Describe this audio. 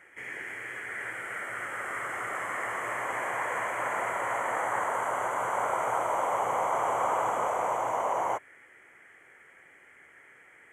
shadow breaths galm ms 10-50-55 st
Compilation of (processed) whispers, breaths and synths to obtain short audio-fragments for scene with suspense in a flash-based app with shadows.
air, breath, horror, processed, shadows, tension, whispers